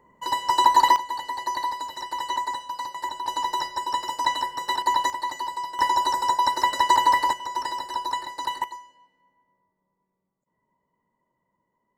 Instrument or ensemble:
dan tranh